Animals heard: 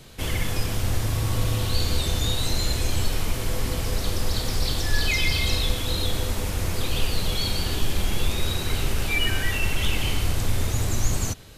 Black-and-white Warbler, Blackburnian Warbler, Eastern Wood pewee, Ovenbird, Red-eyed Vireo, Veery, Wood Thrush